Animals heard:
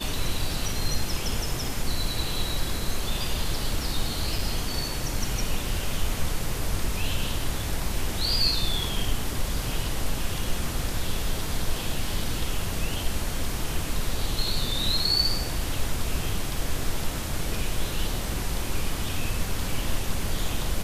Black-throated Blue Warbler, Eastern Wood pewee, Great Crested Flycatcher, Red-eyed Vireo, Winter Wren